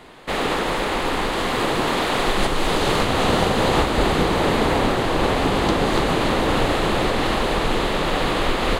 Henne beach waves at night
Recorded at Henne beach, Denmark. I decided to go to Henne one evening, to see if i could get some waves, without too much interference from the wind. But of course it got windy, the moment i unpacked the microphones and recorder. That figures. Well i think this chunk of audio came out better than i expected.
This was recorded with a Sony HI-MD walkman MZ-NH1 minidisc recorder and a pair of binaural microphones. Edited in Audacity 1.3.9
denmark, henne, beach